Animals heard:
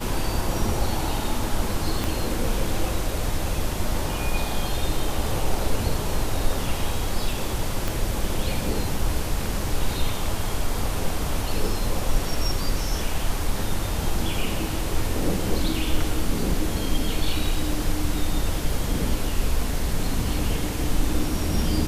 Black-capped Chickadee, Black-throated Green Warbler, Hermit Thrush, Red-eyed Vireo